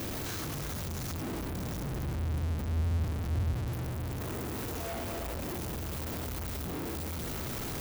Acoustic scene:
elevator